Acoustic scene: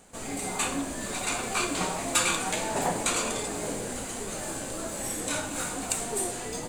restaurant